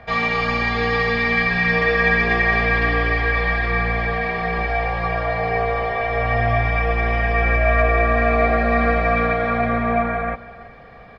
Modal Synthscape
A synthscape created using modal sound synthesis.
soundesign, synthscape, effect, sinister, drama, sound, soundscape, suspance, transition, modal, thrill, cinematic, film, fear, suspence, movie, synthesis, horror, terror, bakground, criminal